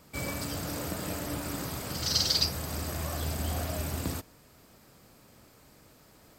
A mystery bird outside my window, I'd like someone to identify it.
Bird, abcopen, Australia, Morning